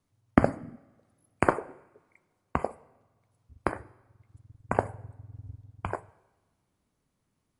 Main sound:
footsteps